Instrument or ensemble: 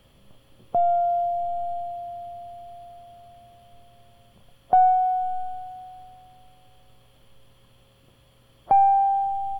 electric guitar